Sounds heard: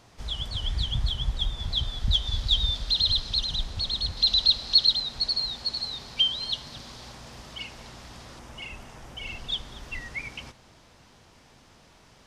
bird vocalization and bird call and bird song, bird, wild animals, animal